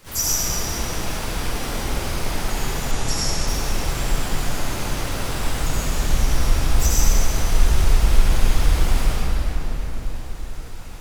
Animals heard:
Rufous-capped Warbler